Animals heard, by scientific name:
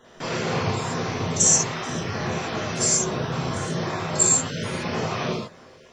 Eupholidoptera schmidti